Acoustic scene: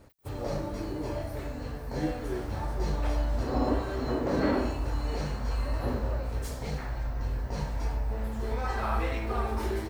cafe